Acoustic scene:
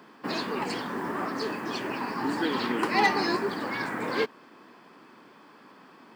park